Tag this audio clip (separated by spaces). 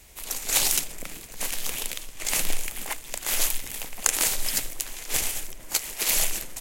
Soundfx Finnish-Broadcasting-Company Varvikko Yleisradio Forest Patikoida Trekking Tehosteet Yle Underbrush Hike Askeleet Walk Retkeily Patikointi Trek Rustle